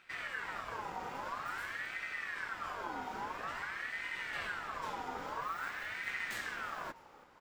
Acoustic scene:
restaurant